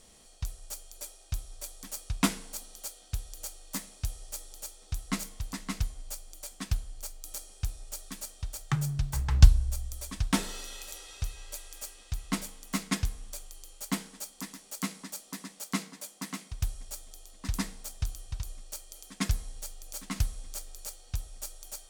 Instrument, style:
drum kit, jazz